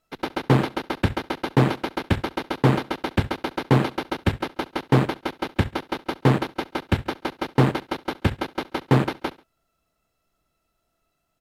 slow rock
The accompaniment section from a cheap kids keyboard - the description doesn't really match the sound.
The accompaniment plays at three tempos followed by percussion only version of the same.
lo-fi, cheesy, kitsch, fun, electronic, accompaniment, slow-rock, casiotone, auto-play